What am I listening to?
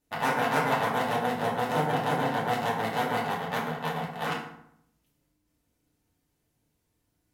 mySound MB Sidney
belgium, cityrings, mobi, sidney